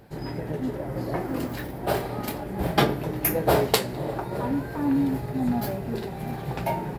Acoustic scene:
cafe